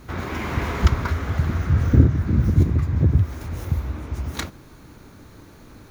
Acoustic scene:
street